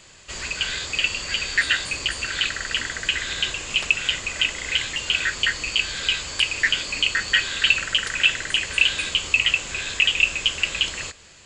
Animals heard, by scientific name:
Boana bischoffi, Boana leptolineata, Elachistocleis bicolor, Scinax perereca, Sphaenorhynchus surdus